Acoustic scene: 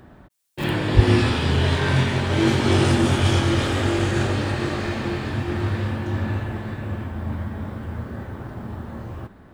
residential area